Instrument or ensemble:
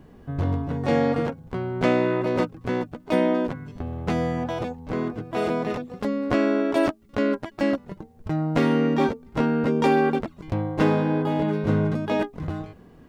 acoustic guitar